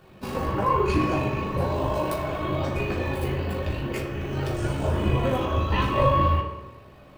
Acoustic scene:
park